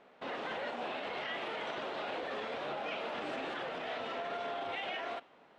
Beer tent in munich during the oktoberfest in the year 2000.
Recorded with a Sony DCR-PC100 Video-Camcorder.